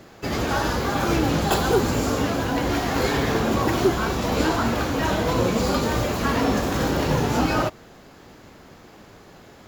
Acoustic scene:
restaurant